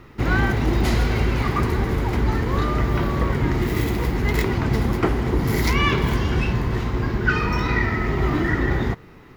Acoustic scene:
residential area